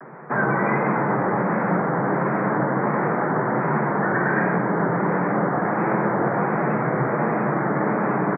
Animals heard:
American Robin, Black-throated Blue Warbler, Red-eyed Vireo, Wood Thrush